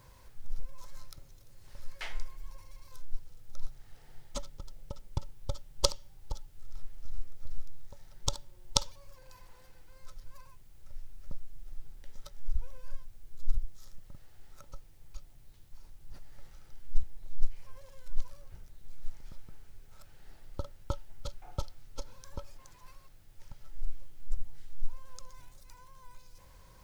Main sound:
mosquito